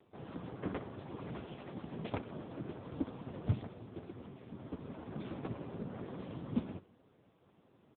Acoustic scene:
bus